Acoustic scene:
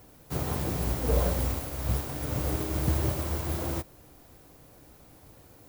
residential area